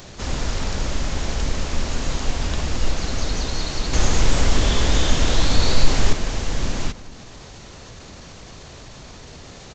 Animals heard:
Black-throated Blue Warbler, Nashville Warbler